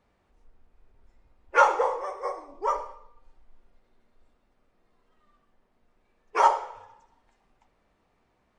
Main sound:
dog bark